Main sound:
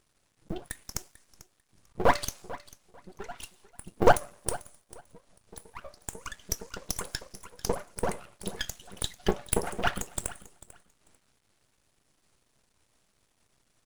drip